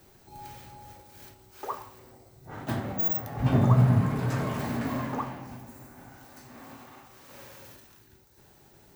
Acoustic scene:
elevator